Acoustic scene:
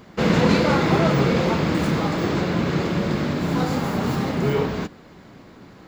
subway station